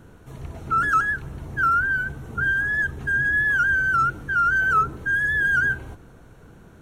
This is a recording of an escalator at the main bus station in Helsinki, Finland. I heard it making this sound one day. It was quite loud in the space and I heard if from far away. It sounded like a street performer playing an odd instrument. I imagined that a drummer would have had fun jamming along with this.
I missed the opportunity to record it that week, but luckily the thing wasn't fixed the next week when I was again at the same place.
This was recorded with iPhone Xr, so it's not super quality (I actually took a video really close to the escalator, hoping the video recording gives the best sound), but maybe somebody finds some use for this (the sound can likely be well isolated). This is as unprocessed as it can be, straight from the original video.